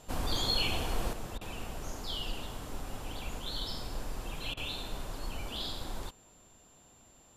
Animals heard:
Black-capped Chickadee, Red-eyed Vireo